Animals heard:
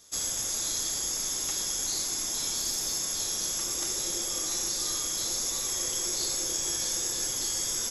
Collared Forest-Falcon, unidentified bird